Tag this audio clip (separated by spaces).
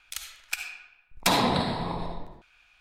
cocking fire gunshot